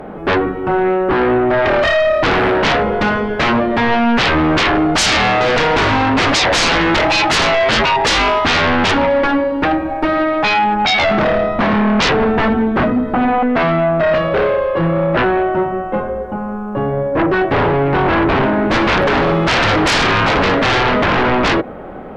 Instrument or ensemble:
solo piano